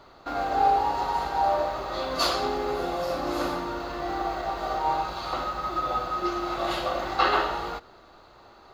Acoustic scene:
cafe